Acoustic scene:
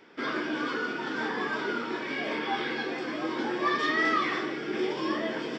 park